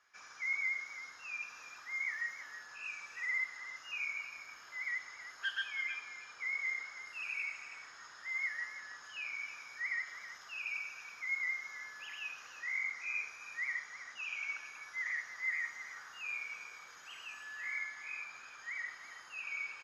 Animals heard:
Black-faced Antthrush, Hauxwell's Thrush